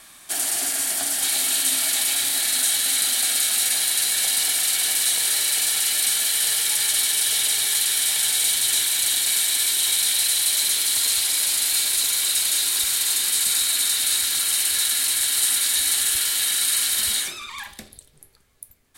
A stereo recording of my sink running, apologizes for the beginning since there is some handling noise. As for credit, no need, enjoy.
running, sound